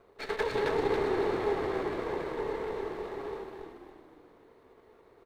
Percussion kit and loops made with various baby toys recorded with 3 different condenser microphones and edited in Wavosaur.
electronic, fx, kit, percussion, toy